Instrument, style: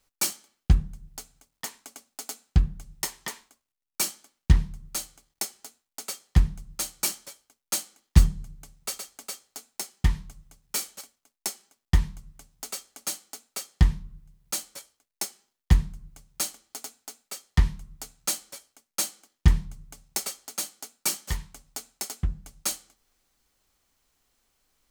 drum kit, reggae